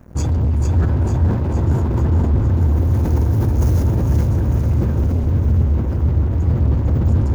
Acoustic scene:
car